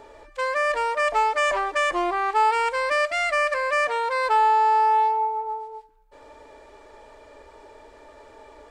alto saxophone solo
alto, instrument, reed, saxophone